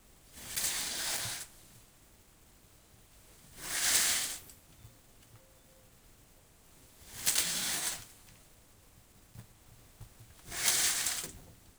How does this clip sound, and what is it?
Curtains being opened and closed
closing, opening, Curtains